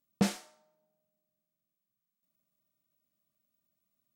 dry snare rim 05
Snare drum recorded using a combination of direct and overhead mics. No processing has been done to the samples beyond mixing the mic sources.
multi, snare, drum, real, velocity, stereo, instrument, acoustic, dry